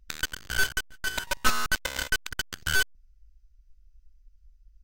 Join this:-)
like a RAW data header file. noise
beats, japan